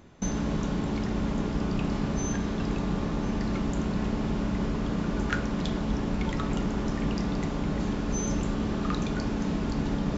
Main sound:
pump